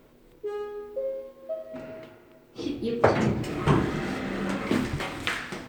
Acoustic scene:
elevator